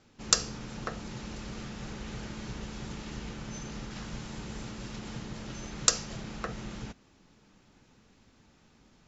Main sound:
valve